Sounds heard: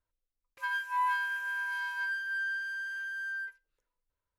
wind instrument and woodwind instrument, musical instrument, music